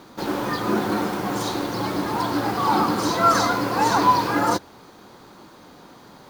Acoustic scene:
residential area